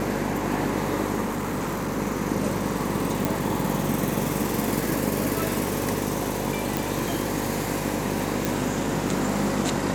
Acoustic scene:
street